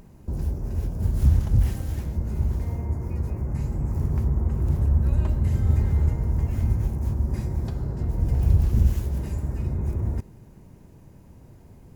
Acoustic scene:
car